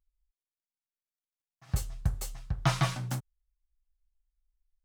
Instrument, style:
drum kit, funk